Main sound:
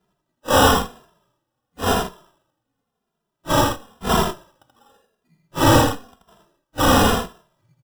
sniff